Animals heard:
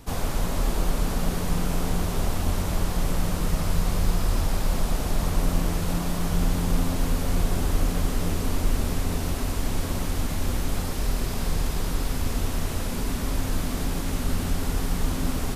Dark-eyed Junco